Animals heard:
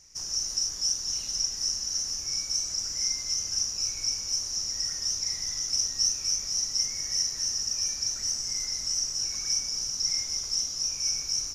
Black-faced Antthrush, Hauxwell's Thrush, Russet-backed Oropendola